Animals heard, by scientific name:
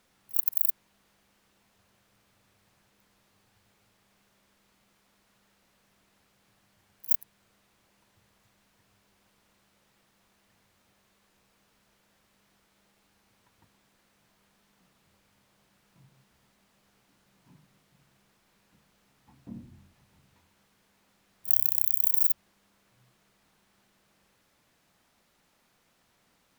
Metrioptera prenjica